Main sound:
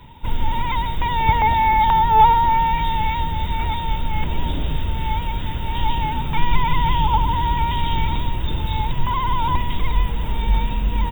mosquito